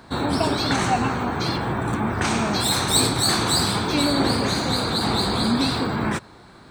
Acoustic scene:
park